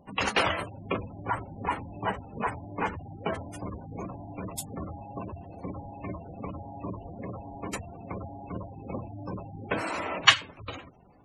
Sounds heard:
printer, mechanisms